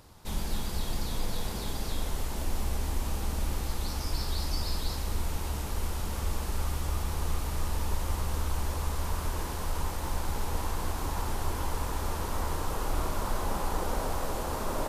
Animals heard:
Common Yellowthroat, Ovenbird